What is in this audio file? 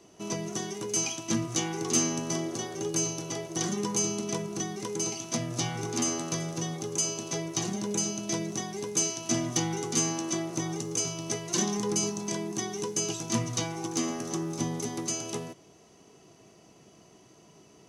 OPEN UP Pt1 Guitar
A collection of samples/loops intended for personal and commercial music production. For use
All compositions where written and performed by
Chris S. Bacon on Home Sick Recordings. Take things, shake things, make things.
percussion, harmony, loop, whistle, voice, Indie-folk, original-music, drums, samples, piano, loops, guitar, indie, bass, looping, vocal-loops, beat, rock, synth, acapella, melody, Folk, drum-beat, sounds, free, acoustic-guitar